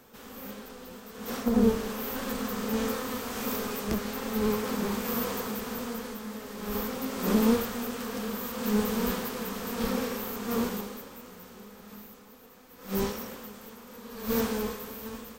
A recording of Honey Bees returning to their hive in summer 2016. Recorded in the hills of the Waitakere Ranges in Auckland, New Zealand.